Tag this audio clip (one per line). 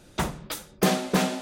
Loop
Livedrums
kick
snare